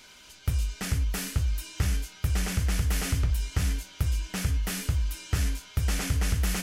killdacop drums 136 04
Segmented group of loops from a self programmed drums.Processed and mixed with some effects.From the song Kill the cop